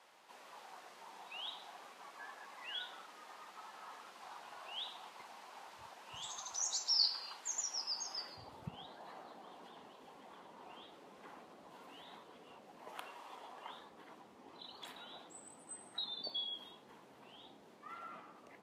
Long (ish) recording of forest ambience and a couple of footsteps. Clumber Park, Nottinghamshire 30th May 2015. Recorded with a 5th-gen iPod touch. Edited with Audacity.